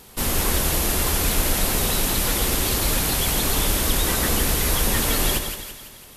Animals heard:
House Finch